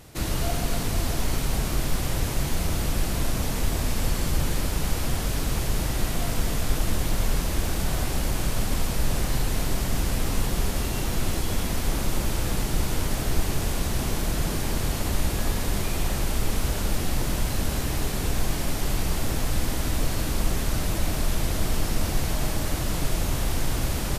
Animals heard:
Hermit Thrush